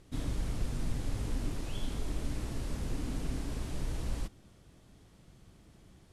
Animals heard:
Blue-headed Vireo